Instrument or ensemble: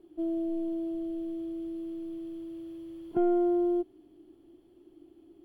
electric guitar